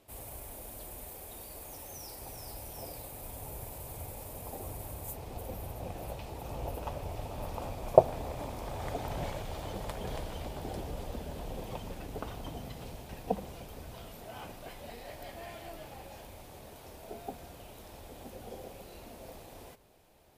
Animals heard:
Spectacled Weaver